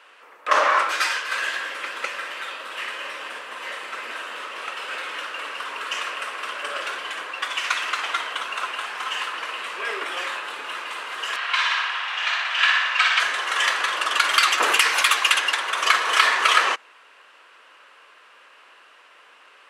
Pegasus starting
Restored 1929 Model A Ford truck starting up. The vehicle was used as a bookmobile in Everett, Washington from 1929 to 1950.